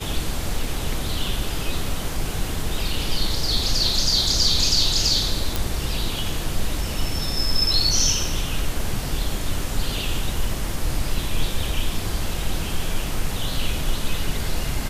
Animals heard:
Black-throated Green Warbler, Ovenbird, Red-eyed Vireo